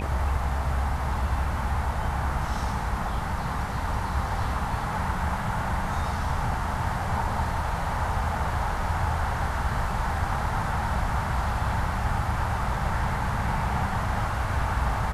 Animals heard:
Gray Catbird